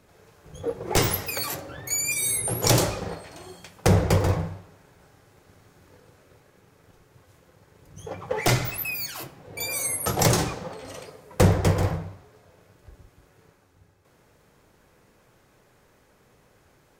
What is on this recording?
Public washroom push door open and close x2, squeaky hinges on door, hits door frame hard when closes. Exhaust fan in background